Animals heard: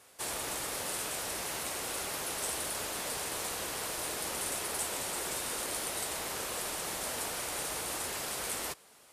Orange-crowned Warbler